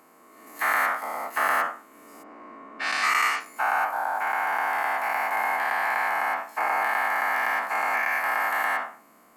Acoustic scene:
kitchen